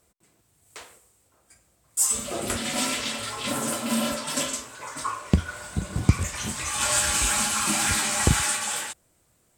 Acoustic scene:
restroom